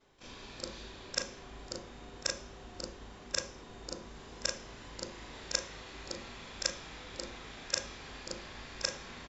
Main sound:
valve